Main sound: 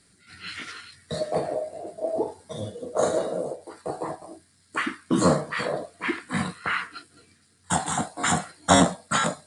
throat clearing